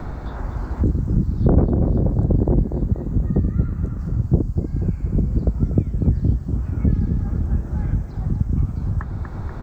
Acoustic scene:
park